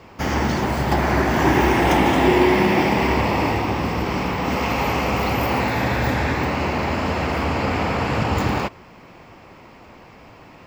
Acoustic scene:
street